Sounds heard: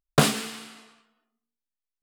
snare drum, drum, percussion, musical instrument, music